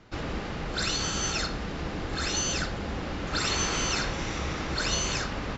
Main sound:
slide rail